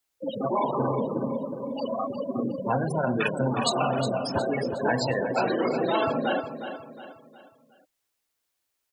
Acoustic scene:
restaurant